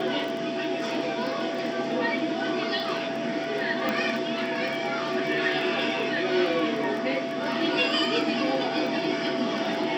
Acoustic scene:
park